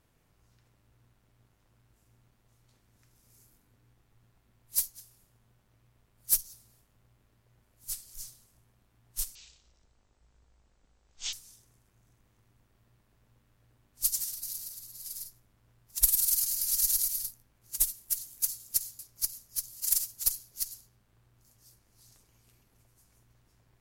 Two different seeded poppy pods shaken at various rates. Single hits and loops and a few sweet rattle snake segments that you have to edit yourself.
loop, shaker, snake, rattle, hits